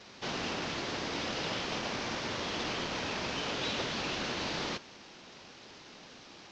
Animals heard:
Rose-breasted Grosbeak, Winter Wren